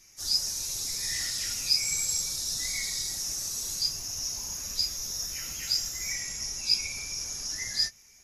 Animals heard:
Buff-breasted Wren, Hauxwell's Thrush, Pygmy Antwren